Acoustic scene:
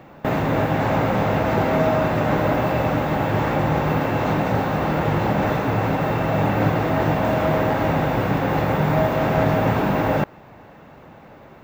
elevator